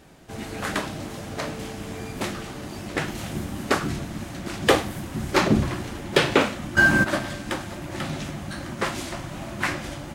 stairs thongs
Not terribly inspiring but a noise you hear in Australia quite often - I think in UK/USA the they may be called flip-flops?
Part of the accidental recording and sound is me walking up a timber tread spiral staircase that happened to be adjacent to the camcorder left on at floor level.
There is a small single chime approx. two thirds the way through which adds a bit of humanity to the take.
chime, flip-flops, shoes, thongs